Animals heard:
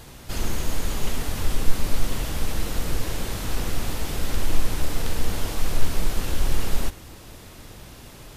Winter Wren